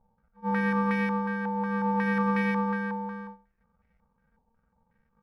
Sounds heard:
wind instrument and woodwind instrument, musical instrument, music